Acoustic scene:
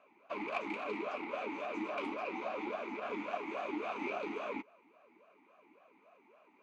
bus